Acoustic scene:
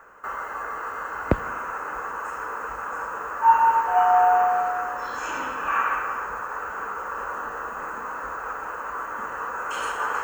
elevator